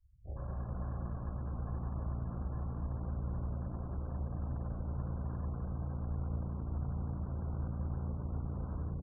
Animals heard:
Red-eyed Vireo